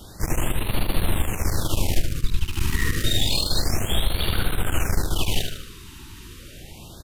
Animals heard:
American Crow, Chestnut-sided Warbler, Hermit Thrush, Red-eyed Vireo